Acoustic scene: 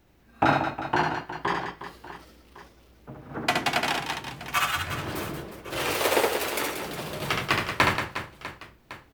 kitchen